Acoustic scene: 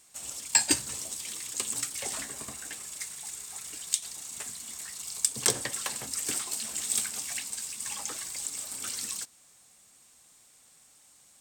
kitchen